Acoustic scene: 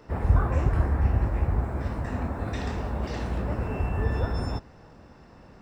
residential area